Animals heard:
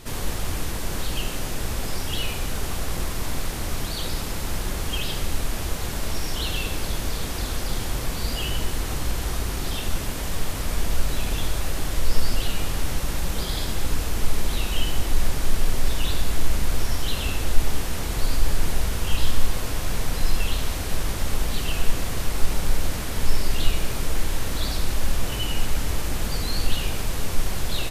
Ovenbird, Red-eyed Vireo